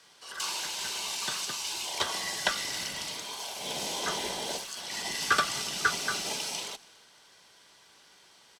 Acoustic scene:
kitchen